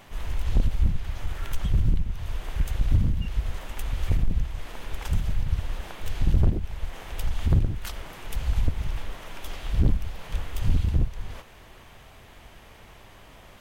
Walking on the dock by the Hudson in the Gantries in Queens in the morning. Dock walking mic wind.